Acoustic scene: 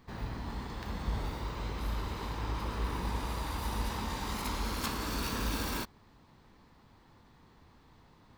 residential area